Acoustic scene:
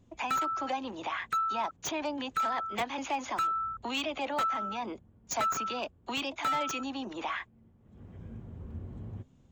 car